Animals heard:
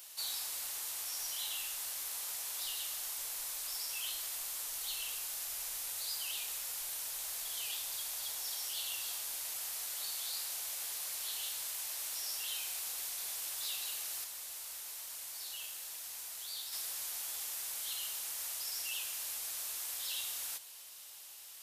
Ovenbird, Red-eyed Vireo